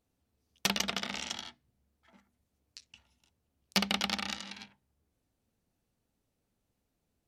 Dice Rolling
Rolling one and then two standard 6 sided dice onto a wooden table.